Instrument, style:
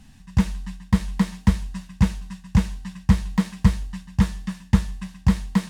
drum kit, rock